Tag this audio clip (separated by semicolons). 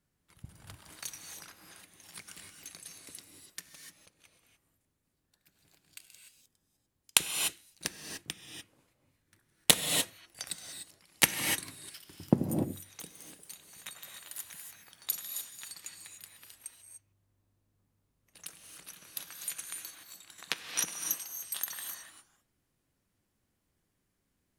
pieces; glass; shards